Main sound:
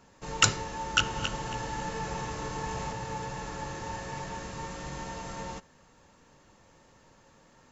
valve